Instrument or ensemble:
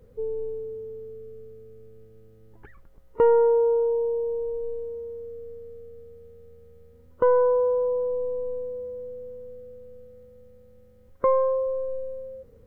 electric guitar